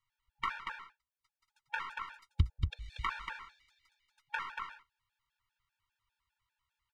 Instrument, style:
drum kit, hiphop